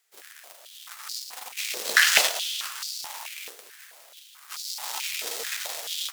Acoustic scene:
restroom